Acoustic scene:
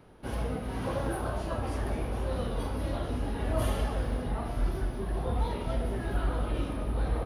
cafe